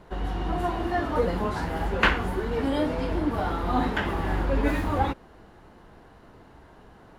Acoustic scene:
restaurant